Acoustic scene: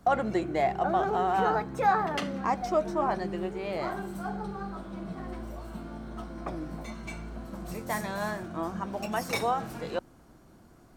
restaurant